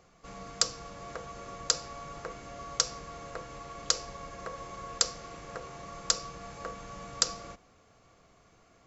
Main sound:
valve